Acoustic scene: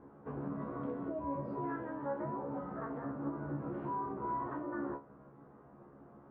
cafe